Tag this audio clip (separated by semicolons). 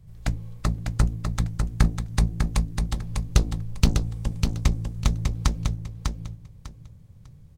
Band; Exercise; Plucking